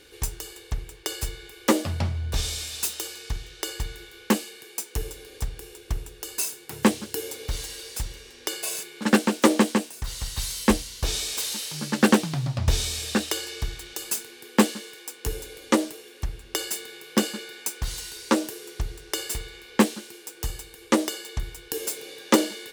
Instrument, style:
drum kit, rock